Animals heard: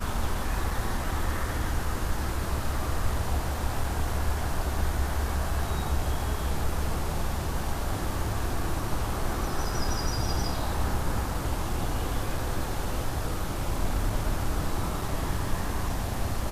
Black-capped Chickadee, Yellow-rumped Warbler